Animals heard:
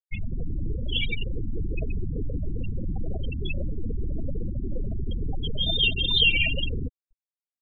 Red-eyed Vireo, Veery